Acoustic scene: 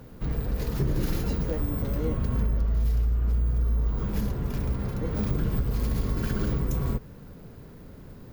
bus